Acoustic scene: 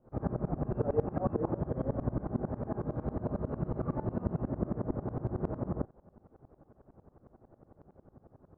subway